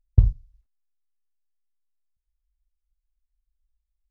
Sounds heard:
bass drum, drum, percussion, musical instrument, music